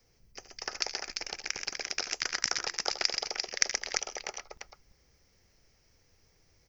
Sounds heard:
clapping, hands